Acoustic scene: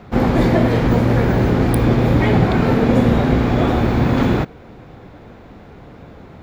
subway station